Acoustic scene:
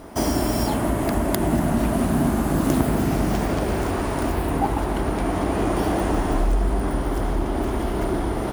bus